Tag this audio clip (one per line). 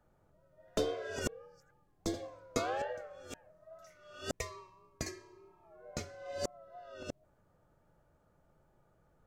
Water
Splash
Liquid
Springy
Boing
Bowls